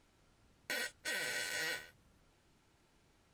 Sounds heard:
fart